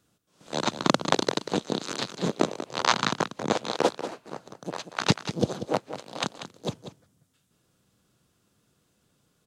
dhunhero cartoonstretch rubbingmiccover
I messed around with my microphone and rubbed its cover, and I had the idea to record it. So I did, and I made a stretchy-like sound effect.
cover, stretch, rub